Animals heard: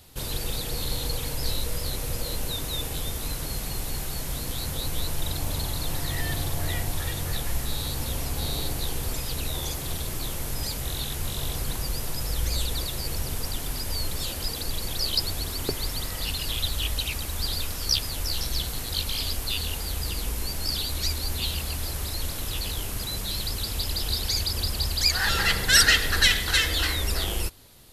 Erckel's Francolin, Eurasian Skylark, Hawaii Amakihi